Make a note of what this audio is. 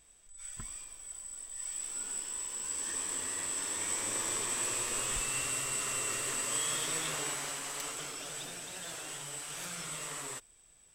Hexacopter drone flight
I recorded this sound on the stage with Zoom H4n and Sennheiser shotgun mic.
hexacopter, copter, radio, pilot, flight, drone, control